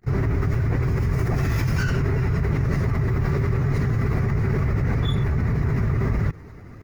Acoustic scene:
bus